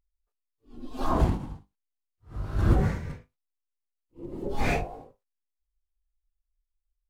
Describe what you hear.
01 Whoosh,Metal,Alien
This is a collection of whooshes that I created using Melted Sounds' Whoosh Reaktor patch, loaded with a collection of samples I recorded of a piece of sheet metal being rubbed with my hand. There are 35 different whooshes of fairly similar length in 01, and 29 varied whooshes in 02 which were hand-performed within the patch.
ps. If you like these, there is a second file with a wider variety of whooshes in a similar style here:
Swish, Space-ship, by, Whoosh